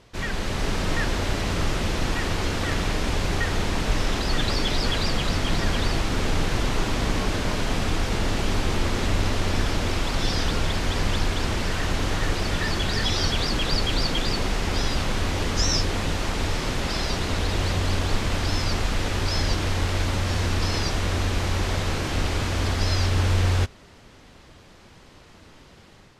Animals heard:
Erckel's Francolin, Hawaii Amakihi